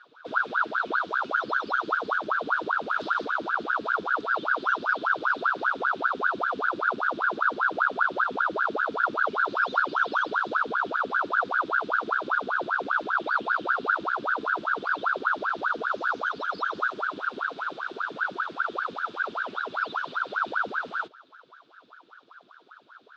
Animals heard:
Black-throated Green Warbler, Hermit Thrush